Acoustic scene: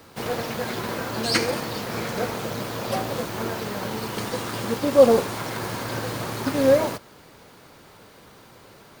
park